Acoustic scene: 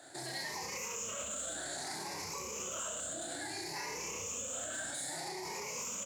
crowded indoor